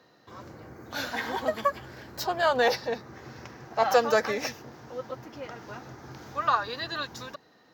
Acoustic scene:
car